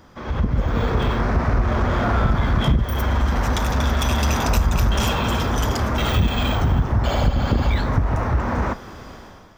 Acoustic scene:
residential area